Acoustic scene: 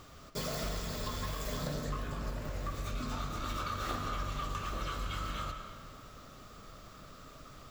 restroom